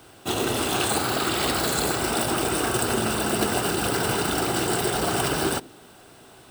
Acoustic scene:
park